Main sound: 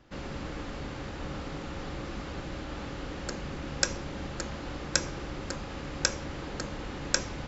valve